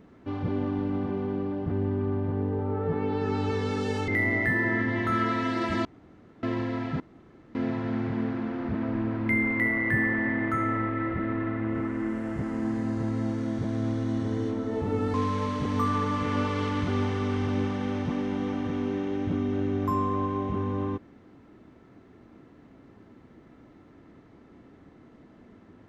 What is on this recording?
Orange treasure - experimental electronic music.